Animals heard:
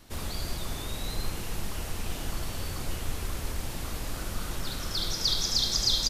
American Crow, Eastern Wood pewee, Ovenbird